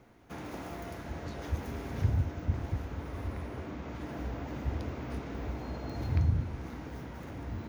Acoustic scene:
subway station